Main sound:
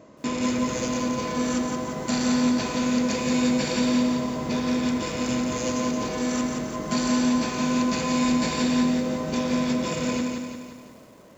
slide rail